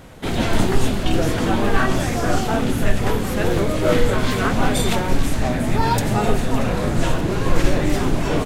Makarska City Life
Spontaneous recording of City Life in Makarska, Croatia [2017-07-04].
Soundscape is very noisy, chaotic with many people voices, and if you are concentrated enough, you can notice the multiculti atmosphere.
I advice to use the headphones.
city, field-recording, fun, night, people, street